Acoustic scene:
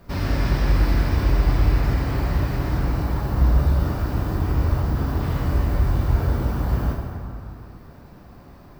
residential area